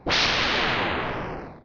This sound is suitable to mix in a fading tail of a commercial jingle
flanger, jingle, noise, phase, radio, tail